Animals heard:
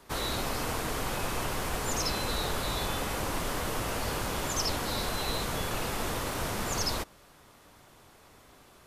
Mountain Chickadee, Red-breasted Nuthatch